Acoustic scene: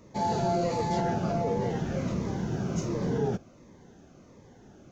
subway